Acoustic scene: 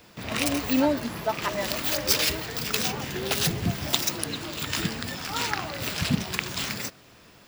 park